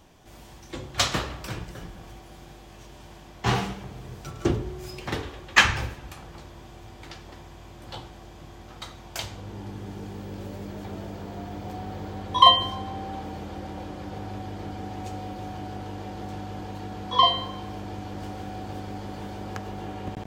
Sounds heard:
microwave, phone ringing